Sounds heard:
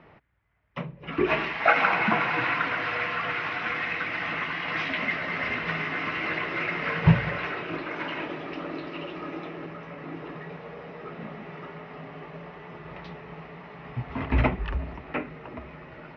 door open close, running water, toilet flushing